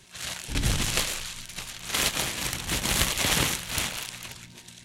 ruffling plastic
Do you have a request?